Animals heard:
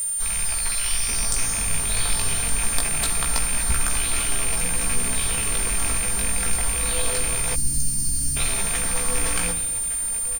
Black-throated Blue Warbler, Red-eyed Vireo